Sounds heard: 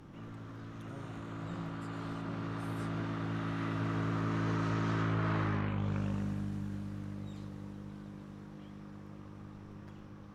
motorcycle, motor vehicle (road), vehicle